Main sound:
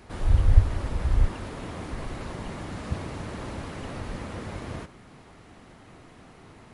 wind